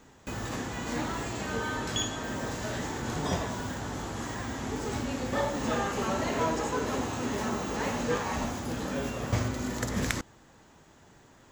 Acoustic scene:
crowded indoor